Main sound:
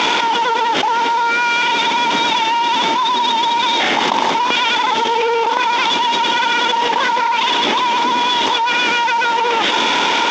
mosquito